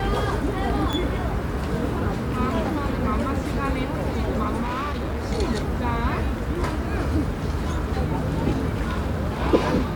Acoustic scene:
residential area